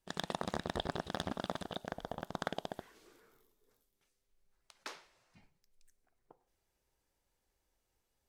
Taking a hits from the bong. Recorded with Neumann KMR 81 + Nagra Ares BB+ at 15cm.